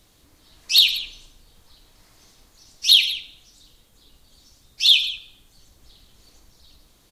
a single sparrow inside a room, with birds outside in the background /gorrion solitario en el interior de una casa, se oyen otros pajaros fuera